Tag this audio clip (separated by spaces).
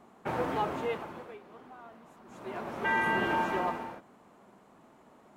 bells castle CZ Czech Panska prague